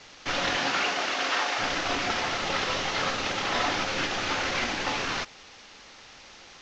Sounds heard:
running water, toilet flushing